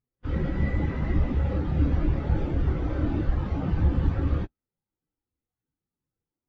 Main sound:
valve